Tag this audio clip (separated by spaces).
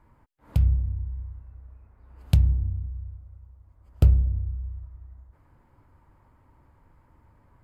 raw-audio field-recording bashing metal bash no-edit hollow hit dark hitting scary foley